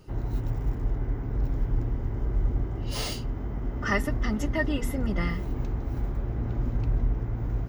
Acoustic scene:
car